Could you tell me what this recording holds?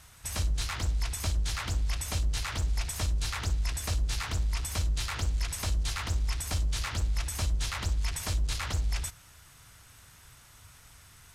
This is my own composition. Made with free samples from the internet, made loops with it, and heavy processing through my mixer and guitaramp, and compressor.
beat, loop, hard, distortion, techno